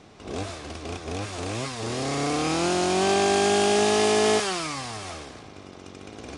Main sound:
chainsaw